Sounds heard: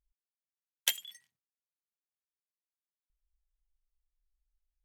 shatter, glass